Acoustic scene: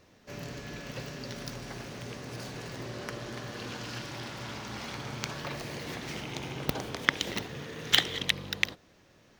residential area